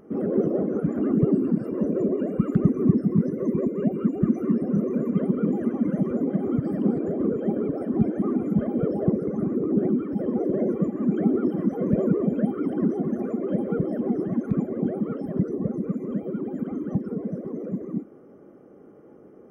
Magic Bubbles
Sparkling bubbles sound effect
bubbles, bubbling, fx, magic, sfx, sparkling